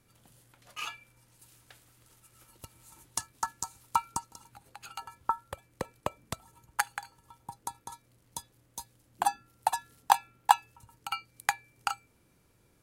Mysound-IDES-FRsmall tin
A small tin of condensed milk is stroked and tapped delicately.